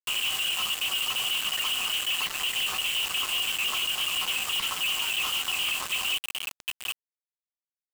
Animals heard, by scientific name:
Boana bischoffi, Boana faber, Dendropsophus minutus, Leptodactylus latrans, Sphaenorhynchus surdus